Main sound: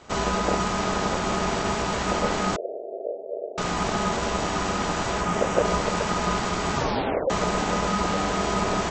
fan